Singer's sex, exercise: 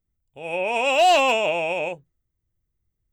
male, arpeggios